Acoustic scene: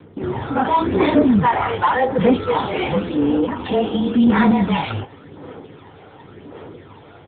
bus